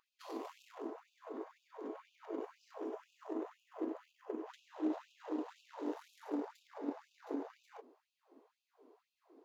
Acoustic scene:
car